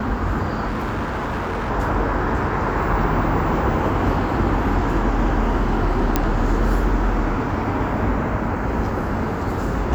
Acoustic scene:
street